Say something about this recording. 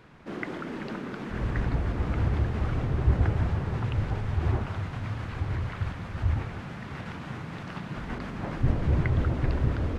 Synthetic Thunderstorm
A thunderstorm, synthesized in Ableton using basic subtractive synthesis and sample manipulation.
Ableton, rain, rainstorm, storm, synthesis, thunder, thunder-storm, thunderstorm